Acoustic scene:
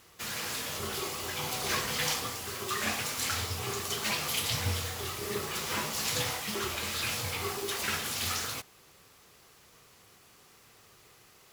restroom